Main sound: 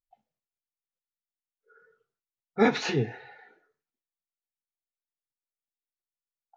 sneeze